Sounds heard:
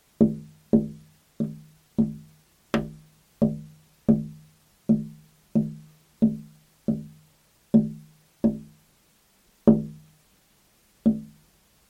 tap